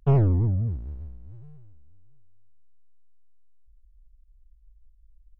Tonic Weired Electronic Low Fequency Effect
This is a weird electronic low frequency sample. It was created using the electronic VST instrument Micro Tonic from Sonic Charge. Ideal for constructing electronic drumloops...
drum, electronic